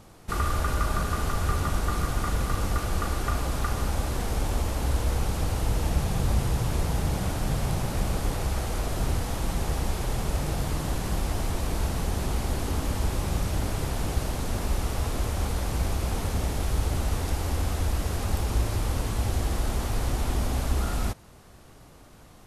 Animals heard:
American Crow, Yellow-bellied Sapsucker